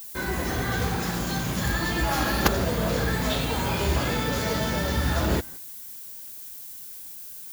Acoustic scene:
cafe